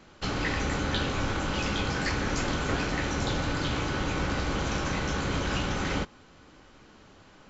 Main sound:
pump